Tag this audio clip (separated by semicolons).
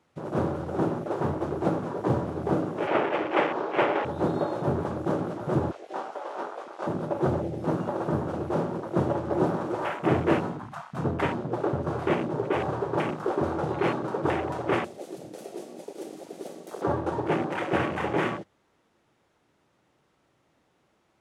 agogo; bateria; batucada; bloco; brazil; caixa; drum; escola; escola-de-samba; percussion; repinique; rio; rio-de-janeiro; samba; samba-school; surdo; tamborim